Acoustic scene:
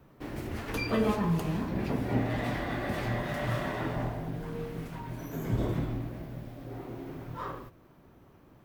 elevator